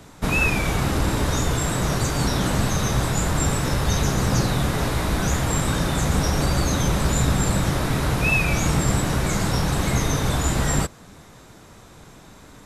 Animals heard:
Golden-faced Tyrannulet, Steely-vented Hummingbird